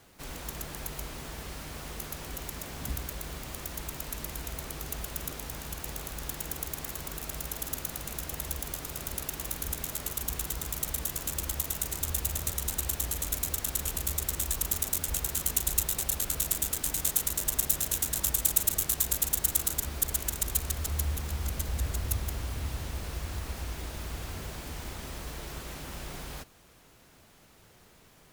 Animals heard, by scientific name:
Chorthippus acroleucus